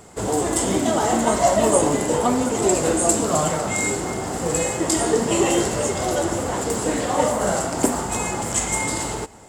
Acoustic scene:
subway station